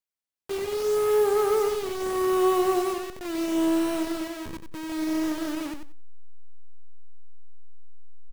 Haunting Descending Scale
Woman singing 4 descending chromatic notes - HAUNTING
Posting a link of where you have used it would be appreciated, too and will get you some social media shares.